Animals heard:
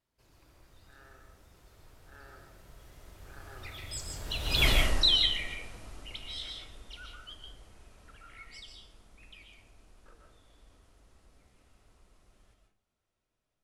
Gray Catbird